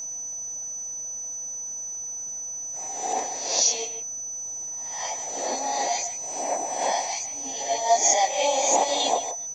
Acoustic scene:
subway